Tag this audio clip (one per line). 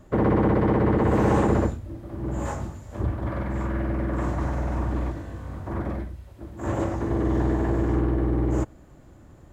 concrete
constructing
construction
drill
drilling
house
inside
loud
redecoration
renovation